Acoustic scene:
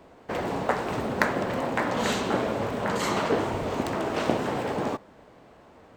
crowded indoor